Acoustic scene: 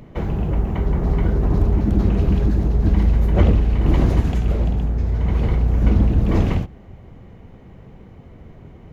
bus